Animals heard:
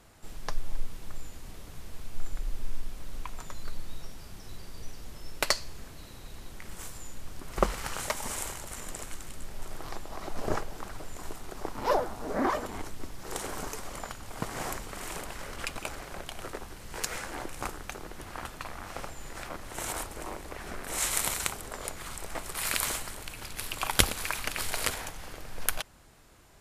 Brown Creeper, Winter Wren